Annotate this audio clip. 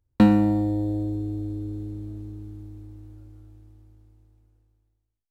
Sampling of my electro acoustic guitar Sherwood SH887 three octaves and five velocity levels
multisample, acoustic